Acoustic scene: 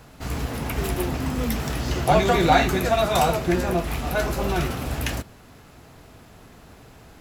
crowded indoor